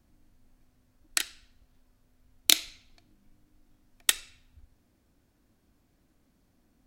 A recording of an electric stove knobs turning.